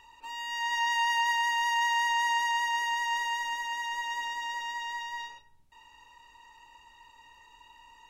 violin arco vibrato